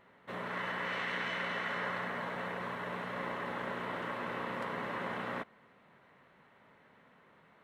am static 2
Sweeping across a small portion of the LW band, the static and buzz fades in and out. Recorded from an old Sony FM/MW/LW/SW radio reciever into a 4th-gen iPod touch around Feb 2015.
am, amplitude-modualation, buzz, buzzing, frequency, interference, long-wave, lw, noise, radio, static, sweep, tune, tuning